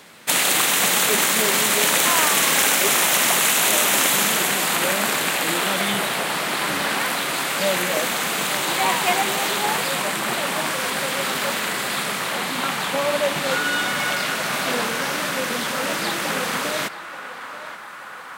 fountain with 10-12 jets. Binaural / una fuente con 10-12 chorros
city, water